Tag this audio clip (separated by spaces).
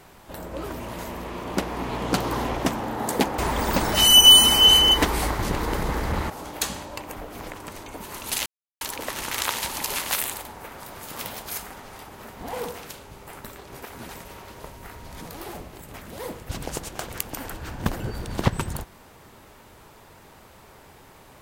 belgium cityrings ghent sonicpostcards wispelberg